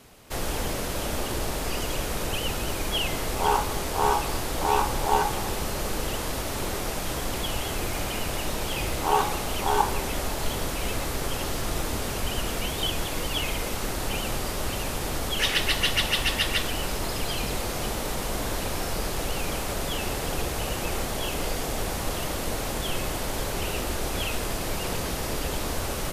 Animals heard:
American Robin, Common Raven, Pacific-slope Flycatcher, Steller's Jay, Yellow-rumped Warbler